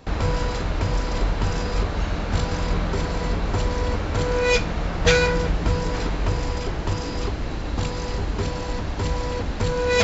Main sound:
slide rail